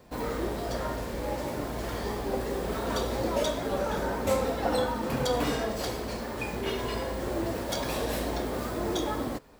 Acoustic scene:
restaurant